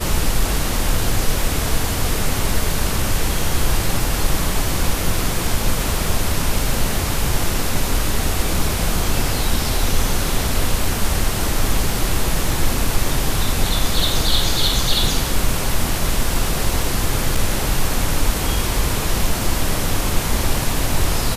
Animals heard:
Black-throated Blue Warbler, Hermit Thrush, Ovenbird